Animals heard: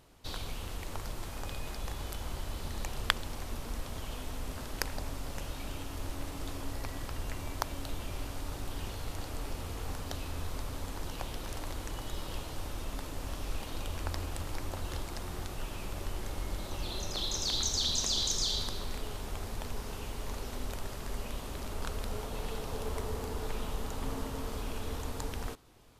Hermit Thrush, Ovenbird, Red-eyed Vireo